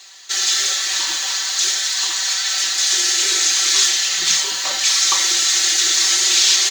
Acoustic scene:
restroom